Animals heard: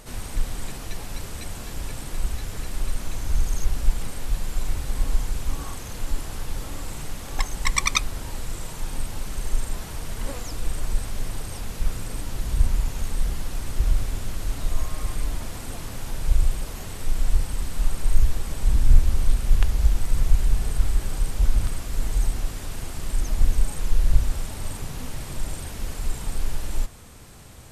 Long-toed Lapwing